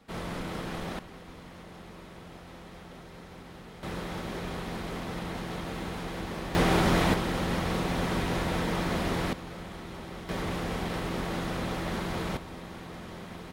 This is the refridgeration unit of the semi at the grocery store, you guessed it, recorded with my Samson USB mic and my laptop.
automotive, engine, field-recording